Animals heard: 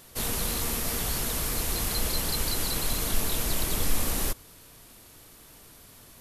Eurasian Skylark, Hawaii Amakihi